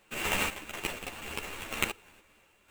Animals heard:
Hawaii Amakihi